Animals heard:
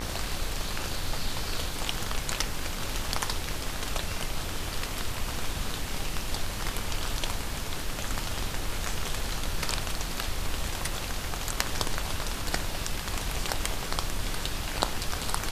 Ovenbird